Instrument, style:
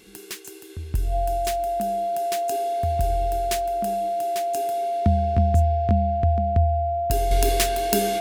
drum kit, latin